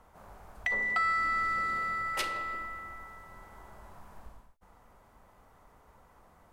Elevator ding dong
Always open for feedback, always trying to learn.